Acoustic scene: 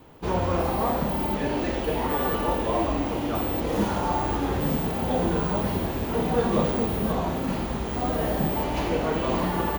cafe